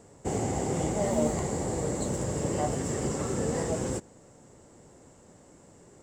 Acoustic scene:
subway